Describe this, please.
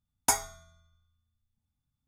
This cymbal was recorded in an old session I found from my time at University. I believe the microphone was a AKG 414. Recorded in a studio environment.